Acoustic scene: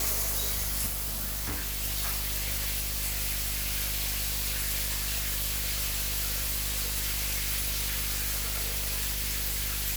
restroom